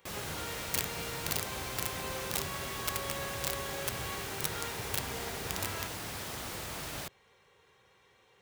Heroic Charge
Forward into battle is the only option!
You can do whatever you want with this snippet.
Although I'm always interested in hearing new projects using this sample!